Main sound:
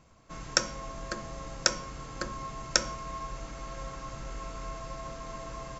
valve